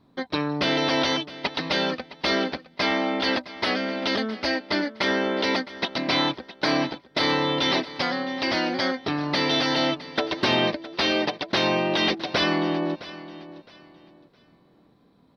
Funk Tele Am@110 bpm
Funky rhythm part played on Telecaster at 110 bpm. Am7-D9 x 4 and turnaround as F9-E9-Am7-E7.
guitar, loop, telecaster, funk